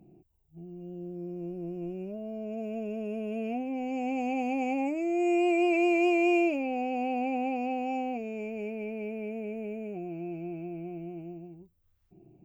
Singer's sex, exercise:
male, arpeggios